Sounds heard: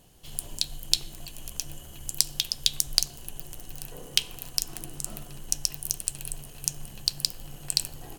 sink (filling or washing), domestic sounds and home sounds